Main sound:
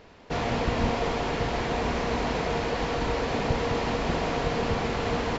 fan